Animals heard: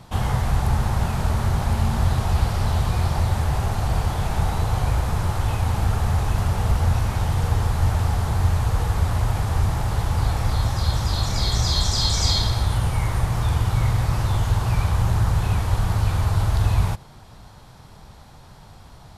American Robin, Northern Cardinal, Ovenbird